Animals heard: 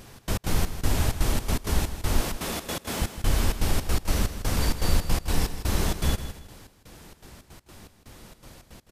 Black-capped Chickadee, Black-throated Green Warbler